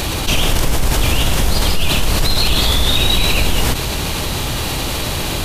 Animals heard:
Eastern Wood pewee, Red-eyed Vireo